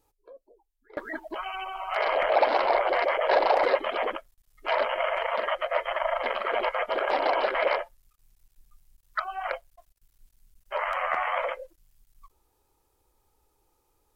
holding multiple buttons on a stereo's tape player.
cassette, distorted, lo-fi, noise, scratch, tape